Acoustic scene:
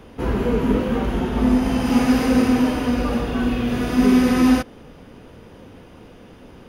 subway station